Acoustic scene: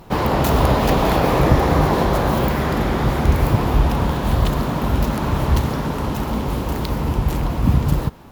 street